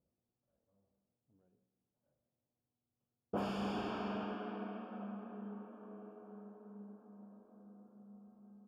live Orchestral gong
field-recording, gong, music, percussion